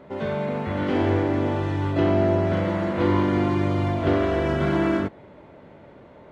Although, I'm always interested in hearing new projects using this sample!